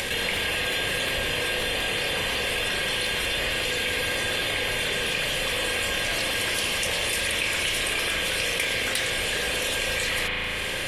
24.12.2010: about 15.00. my family home. the sound of pipes. corridor. Jelenia Gora (Low Silesia region, south-west Poland).
swoosh, field-recording, water, pipes